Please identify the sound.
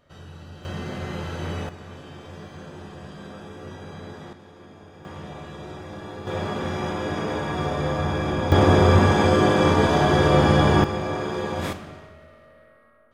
Robo Walk 05E
A giant robot taking a single step described using various instruments in a crescendo fashion.
Orchestral, Suspense